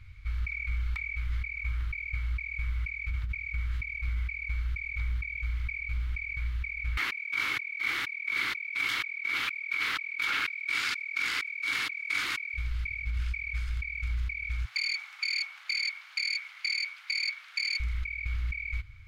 2016-08-05-Sprinkler-Car-Crickets-Dog-Thunder
Ambient recording made at night. One can hear a cricket, a sprinkler, car, thunder, and a dog barking.
Sonic Studios DSM-6 > Sony PCM-M10.
ambience, car, crickets, night, sprinkler